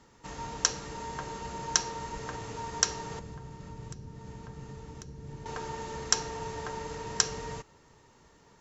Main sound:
valve